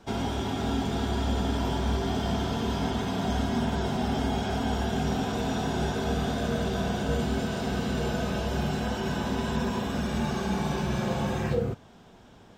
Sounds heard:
toilet flushing